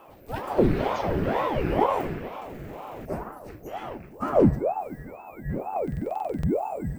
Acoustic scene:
elevator